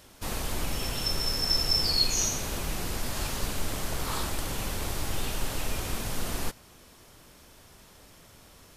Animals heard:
Black-throated Green Warbler, Red-eyed Vireo